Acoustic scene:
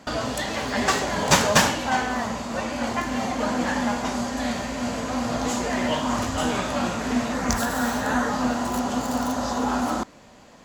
cafe